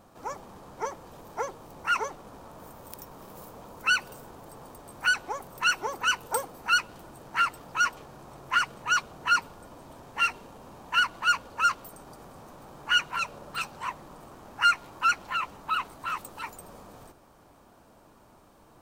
dogs barking
Walking my dogs in a big field with dogs from the area barking.
bark, barking, dogs, field, field-recording, outside, walk